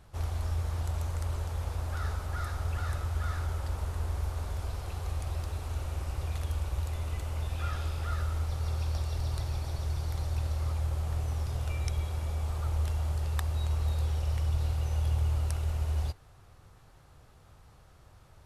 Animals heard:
American Crow, Northern Flicker, Red-winged Blackbird, Song Sparrow, Swamp Sparrow, Wood Thrush